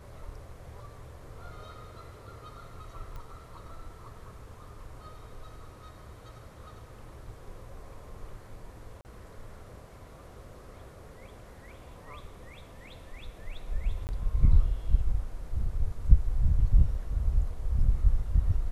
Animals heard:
Canada Goose, Northern Cardinal